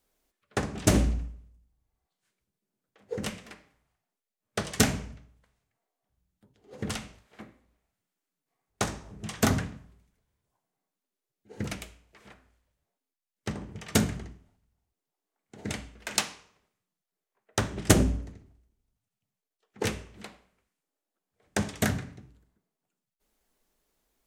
Wooden door 1, opening and closing with different speeds and articulations
DOOR #1
Opening and closing an old wooden kitchen door in a old 1920's workers' settlement building.
Different speeds and articulations from soft to hard to match the tone to whatever is needed.